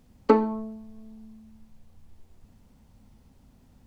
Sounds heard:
bowed string instrument, musical instrument, music